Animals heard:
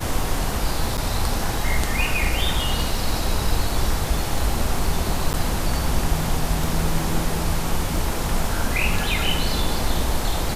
Black-throated Blue Warbler, Ovenbird, Swainson's Thrush, Winter Wren